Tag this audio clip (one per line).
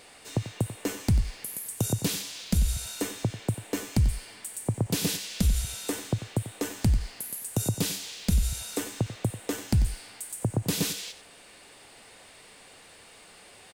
beat
braindance
drum-loop
electronica
free
idm